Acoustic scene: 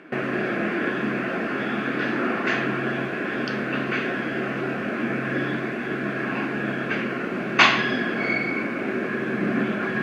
elevator